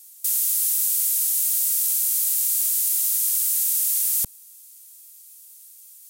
Four Seconds Of Perfect White Noise
Exactly four seconds of absolutely flawless, clean white noise. Made in Sylenth1 in FL Studio 20.
ambiance, ambience, ambient, atmos, atmosphere, atmospheric, background, background-sound, brown, brown-noise, drone, fx, general-noise, noise, perfect, pink, pink-noise, sfx, soundscape, special, white, white-noise